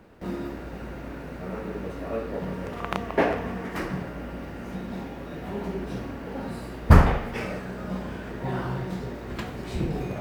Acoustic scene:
cafe